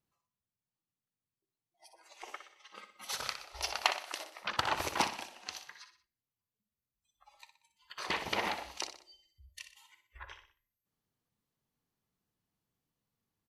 Leafing through paper